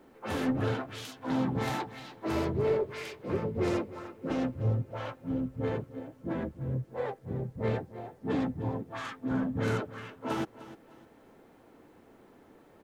Raven 2b loop
Proof of concept that a musical loop with lots of instruments can still be processed into something very different and usable in a different musical context.
Used luckylittleraven's loop:
Volcano dual filter with various LFOs controlling the frequency of the two filters in series mode.
Since some of the controlling LFOs were very slow I played the original loop twice. I think in this one it cycles through the whole LFO sequence on the filter cutoff frequencies.
Ping-pong delay added for spaciousness...
The cadence of the filter movement gives this loop a slower pace than the original, while the range of the frequency sweep still manages to keep some drama/excitment.
120-bpm, C-major, filter, loop, music, musical, sequenced-filter